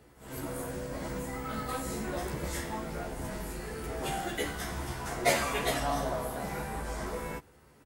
American bar in London at lunch time. Recorded with a mike attached to an ipod.